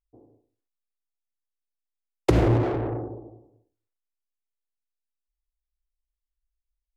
Rapid Fire, semi-auto fire and single shot. Lots of distortion :)
This is with a synth.
Gunshots, DistortedSound, SynthGunshot